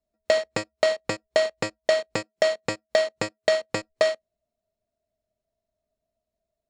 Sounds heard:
keyboard (musical), musical instrument, music